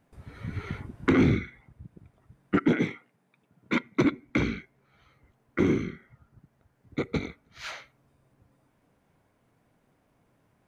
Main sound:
throat clearing